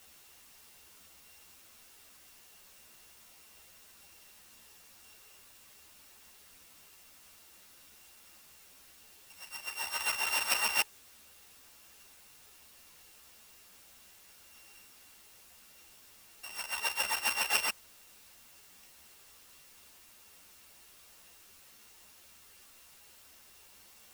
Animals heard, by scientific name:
Parnassiana chelmos